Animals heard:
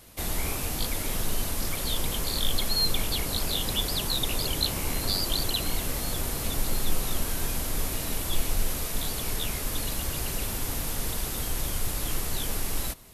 Eurasian Skylark